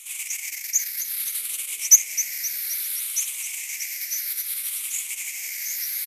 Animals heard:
White-crowned Sparrow